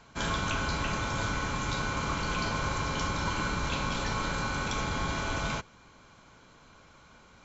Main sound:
pump